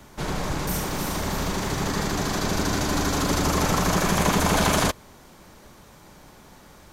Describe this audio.
Light traffic recorded by TASCAM DR-100 at the corner of a small square, edited in Sound Forge and Adobe Audition
City, field, Street